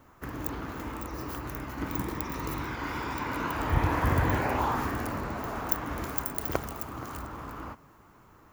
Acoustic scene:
street